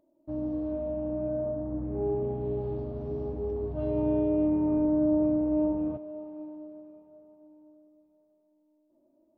A sample from a song that becomes manipulation by pitch bend